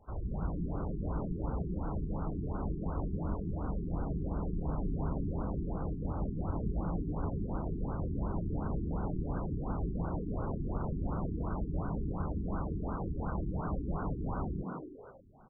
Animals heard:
Blue Jay